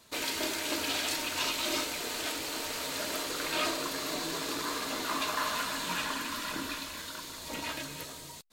American toilet flushing
toilet-flush, flushing, flush, water, toilet, bathroom